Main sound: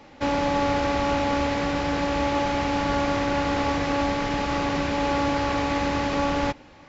fan